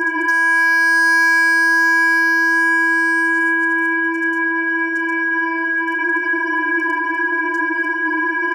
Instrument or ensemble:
fm piano